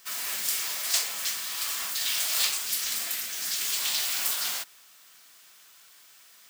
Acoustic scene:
restroom